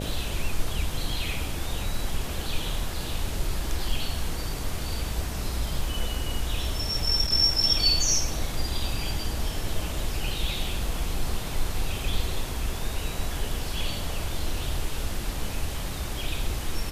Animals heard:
Black-throated Green Warbler, Eastern Wood pewee, Red-eyed Vireo, Song Sparrow